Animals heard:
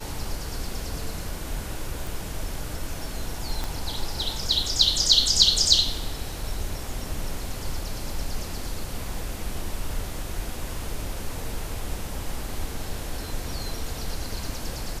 Black-throated Blue Warbler, Nashville Warbler, Ovenbird